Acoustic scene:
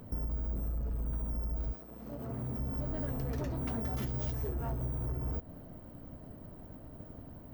bus